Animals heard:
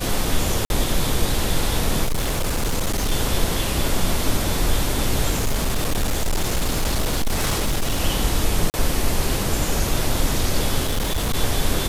Black-capped Chickadee